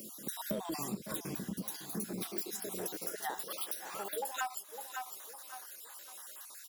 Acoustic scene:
restaurant